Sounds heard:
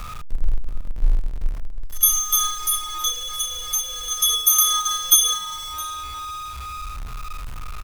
bell